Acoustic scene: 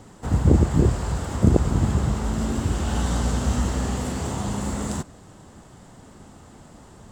street